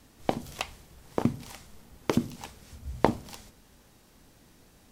ceramic 08a womanshoes walk
Walking on ceramic tiles: woman's shoes. Recorded with a ZOOM H2 in a bathroom of a house, normalized with Audacity.
footsteps, steps